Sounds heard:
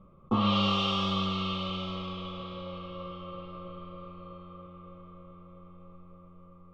gong, percussion, musical instrument, music